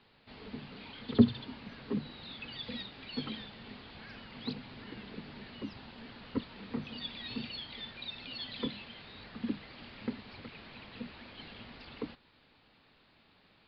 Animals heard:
White-headed Buffalo-Weaver